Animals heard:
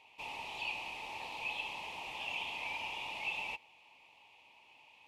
Red-eyed Vireo